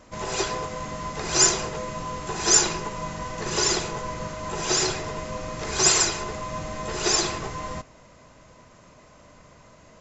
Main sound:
slide rail